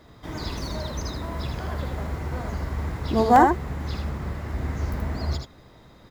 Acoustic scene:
park